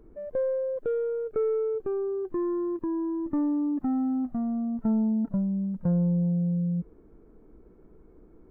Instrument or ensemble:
electric guitar